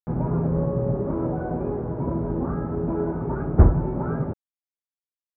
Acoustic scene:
cafe